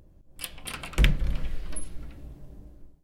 closet door open
closet, door, open